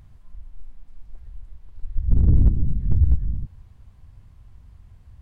This recording is a sound-walk exercise for my class. This sound-walk starts within a music building to the outside of the building.